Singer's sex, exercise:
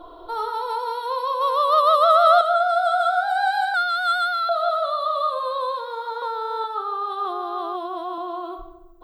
female, scales